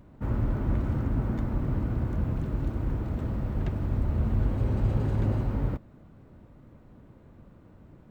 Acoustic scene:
car